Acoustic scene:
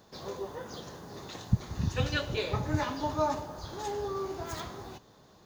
residential area